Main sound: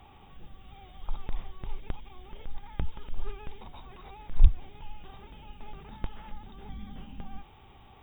mosquito